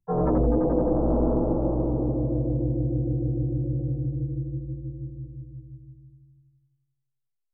Low pitched FM metallic drumming, closes with ringing reverb, vibrato, and short portamento up.
sci-fi, horror